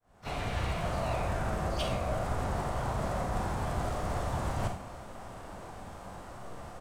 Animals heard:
Northern Cardinal, Red-winged Blackbird